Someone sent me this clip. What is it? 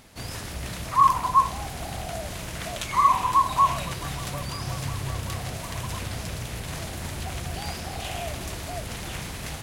AMBRurl 10 30hrs ORTF Thailand Countryside Birds Insects Rain Alex Boyesen
Recorded ambient sound in my garden in Thailand. See file name for time of day. Recorded by Alex Boyesen from Digital Mixes based in Chiang Mai production and post production audio services.
field-recording, Digital-Mixes, countryside, insects, Thailand